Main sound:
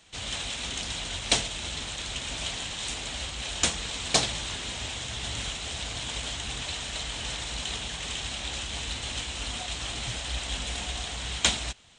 cat meow